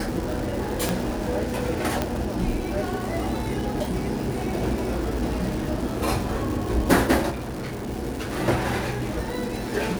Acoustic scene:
cafe